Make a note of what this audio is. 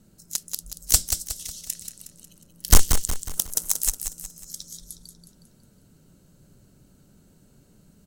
wood break small 2
Small batch of popsicle sticks being broken. Second recording.
break, breaking-sticks, breaking-wood, popsicle, snap, sticks, wood, wood-snap